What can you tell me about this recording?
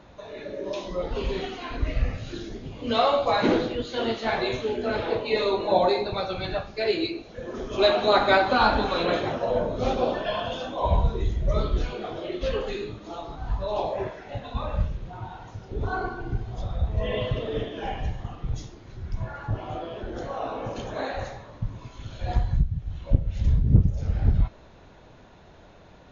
walking centro comercial caxinas
walking in a shoping caxinas
caxinas, shoping